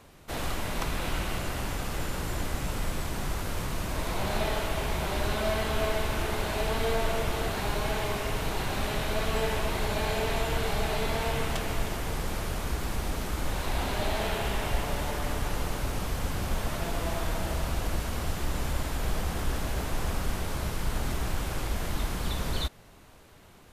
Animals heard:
Golden-crowned Kinglet, Ovenbird